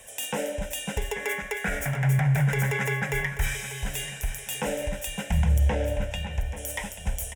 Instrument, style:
drum kit, latin